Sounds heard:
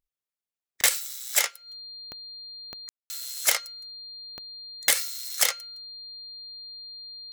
camera, mechanisms